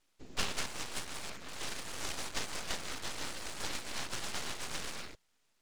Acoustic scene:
restroom